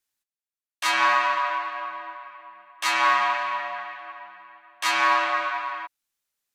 A part of the Metallic Chaos loop.